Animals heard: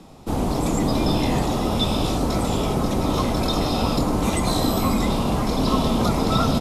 Canada Goose, Common Grackle, Red-winged Blackbird